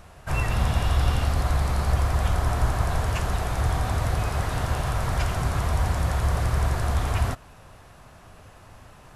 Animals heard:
Red-winged Blackbird